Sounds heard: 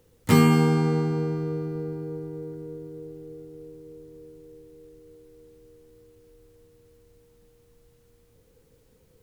acoustic guitar, strum, guitar, plucked string instrument, musical instrument, music